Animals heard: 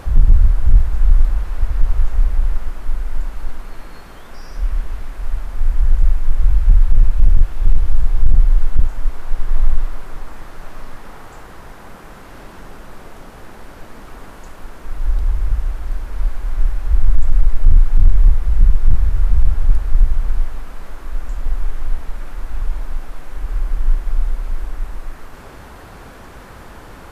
Black-throated Green Warbler